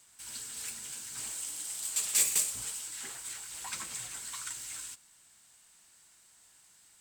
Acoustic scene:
kitchen